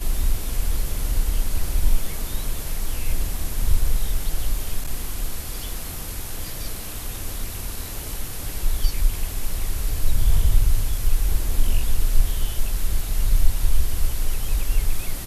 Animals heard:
Eurasian Skylark, Hawaii Amakihi